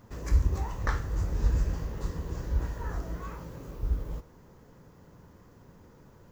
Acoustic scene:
residential area